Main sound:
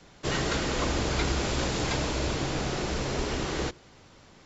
fan